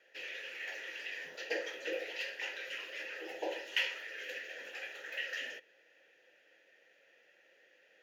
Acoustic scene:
restroom